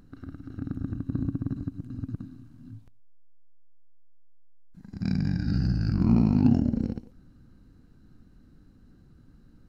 Free Zombie Moan Sounds
groan, horror, moaning, Zombie